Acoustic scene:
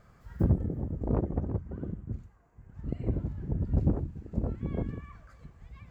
park